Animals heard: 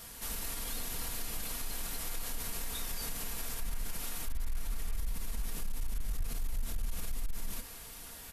Hawaii Amakihi